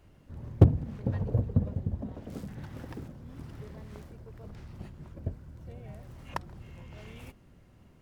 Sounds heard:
boat and water vehicle, vehicle